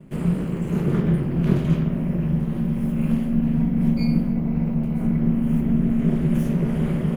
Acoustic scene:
elevator